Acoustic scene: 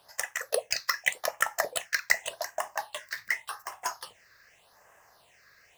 kitchen